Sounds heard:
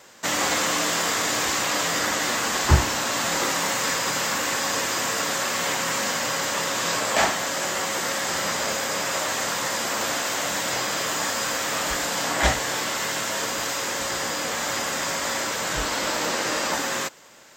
vacuum cleaner